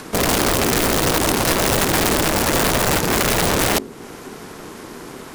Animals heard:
unidentified bird